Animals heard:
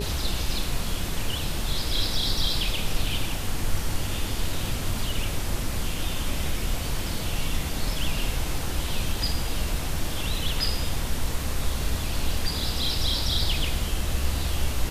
Hairy Woodpecker, Mourning Warbler, Ovenbird, Red-eyed Vireo